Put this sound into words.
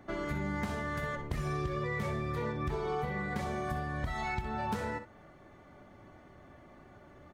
Menu Music Loop. The loop has a Japanese feel to it.
drums, traditional, dojo, Menu, erhu, music, loop, string